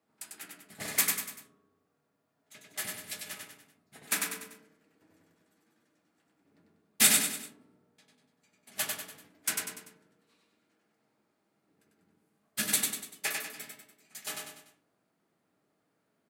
LOCKER OPENCLOSE
Tascam D-100 placed in metal locker
open, Locker